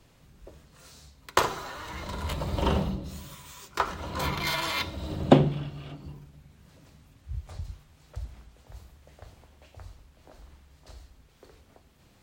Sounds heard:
footsteps